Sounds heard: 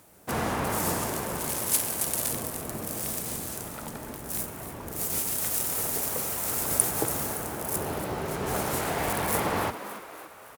ocean, water